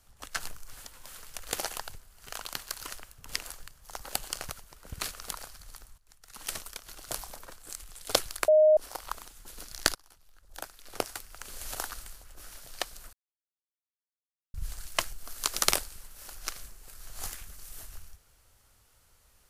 breaking branches
h4zoom recoded, stomping on very dry sticks in the wood
ambient, branches, fear